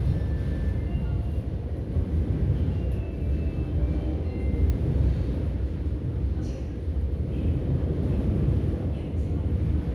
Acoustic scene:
subway station